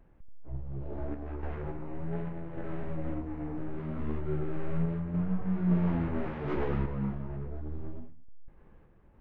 A poor recreating of the Legend of Zelda zombie noise.